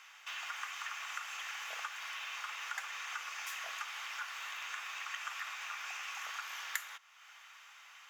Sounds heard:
coffee machine, microwave